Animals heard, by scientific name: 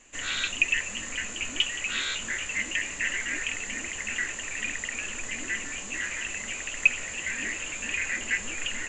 Boana bischoffi, Leptodactylus latrans, Scinax perereca, Sphaenorhynchus surdus